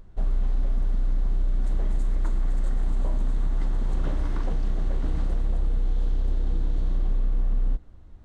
Construction site, landfill 03
Recorded using small stereo omnis.
Cut in Cubase.
area, dump, digger, lot, destruction, landfill, noise, ecocide, contract, damaged, waste, ambient, environmental, field-recording, construction, dredger, garbage, building, excavator, destroying, yard, background, engine, ecological, site, damage